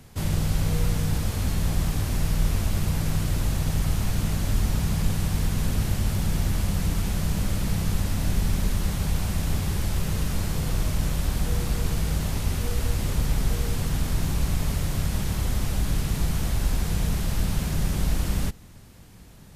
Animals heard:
Mourning Dove